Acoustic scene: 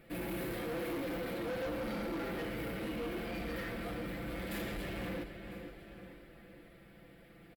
subway station